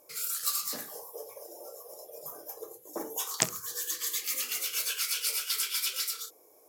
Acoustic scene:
restroom